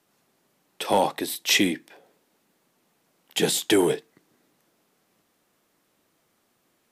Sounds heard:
human voice